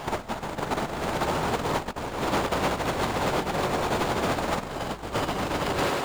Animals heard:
Red-winged Blackbird